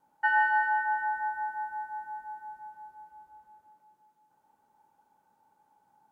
Three Bells,Ship Time
As early as the 15th Century a bell was used to sound the time on board a ship. The bell was rung every half hour of the 4 hour watch.Even numbers were in pairs, odd numbers in pairs and singles.
3-bells, maritime, ships-bell, seafaring, naval, ship, ding, nautical, sailing, bell, time